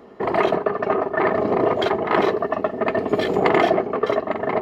This is a recording of an 1870s-era cider press. It's hand-cranked. I used it for the sound of an evil conveyor belt.
Recorded on a Samsung Galaxy J7 while I save up for a real recorder.